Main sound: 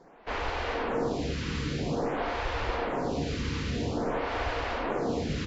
fan